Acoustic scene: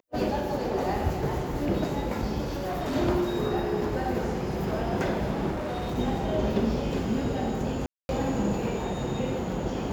subway station